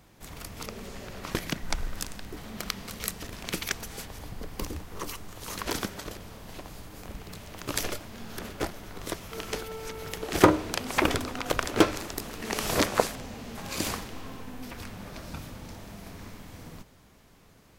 This sound was recorded inside the upf poblenou library, near to the shelf whichs holds newspapers. The recording reflects the sound that a library employee makes when it is time to throw away the old newspapers and replace them by new ones. It was recorded with an Edirol R-09 HR portable recorder.